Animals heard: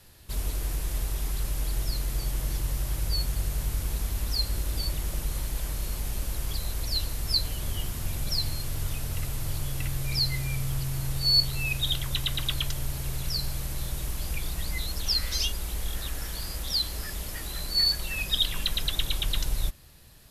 Eurasian Skylark, Hawaii Amakihi